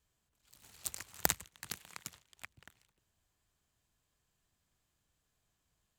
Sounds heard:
wood